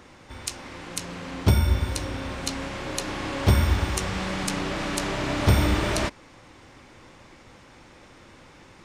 This is a "recreation" of the sounds heard at the beginning of the "Alice in Wonderland" Superbowl TV spot. I used Jobro's Cinematica 7 in reverse and Timbre's Bass Drum and Discordant Bells. The ticking sound I made by tapping a pen. I recorded the full "ticking track" (up to :17 in the spot) but didn't have the string hits to make it sound good.
bass, drums